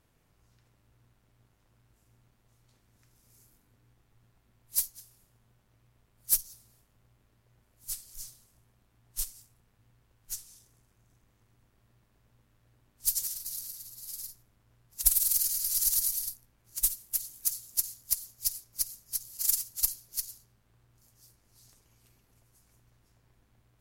Two different seeded poppy pods shaken at various rates. Single hits and loops and a few sweet rattle snake segments that you have to edit yourself.
loop, shaker, snake, rattle, hits